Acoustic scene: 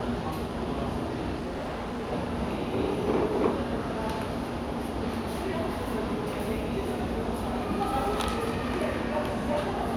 cafe